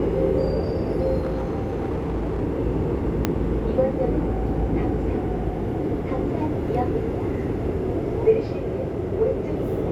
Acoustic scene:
subway